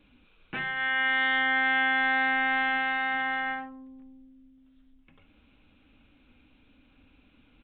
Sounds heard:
bowed string instrument, musical instrument, music